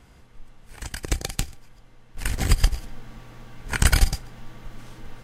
rasguños madera
Grabación de rasguños en madera. Field-recording wood scratch
madera, rasguo, scratch, wood